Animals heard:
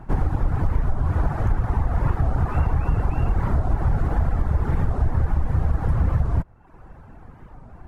Tufted Titmouse